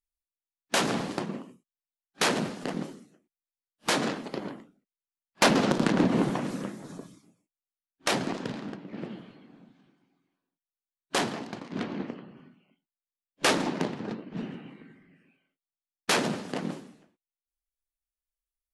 Artillery Shots
arm, arms, army, artillery, bang, black-powder, boof, boom, cannon, explosion, explosive, howitzer, ka-bang, kabang, ka-boom, kaboom, ka-pow, kapow, military, pow, shooting, strategic, tactical, weapon